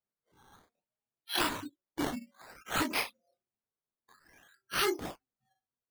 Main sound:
sneeze